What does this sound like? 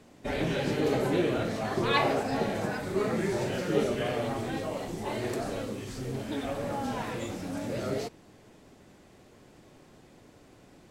danish crowd
Plenty of people talking in danish with no other major noises. Build-in microphones ZOOM H2 recorder.
chat, crowd, danish, danske, field-recording, people, restaurant, talk